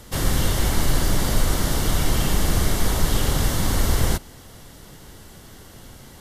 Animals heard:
Red-eyed Vireo